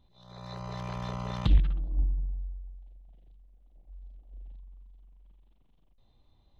MSfxP Sound 5
Music/sound effect constructive kit.
600 sounds total in this pack designed for whatever you're imagination can do.
You do not have my permission to upload my sounds standalone on any other website unless its a remix and its uploaded here.